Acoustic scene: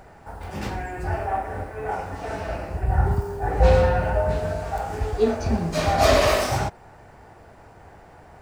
elevator